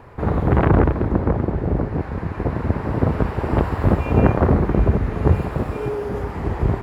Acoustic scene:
street